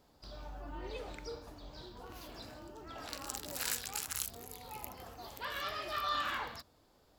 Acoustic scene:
park